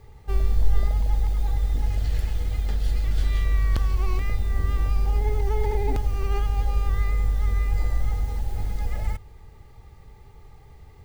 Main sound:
mosquito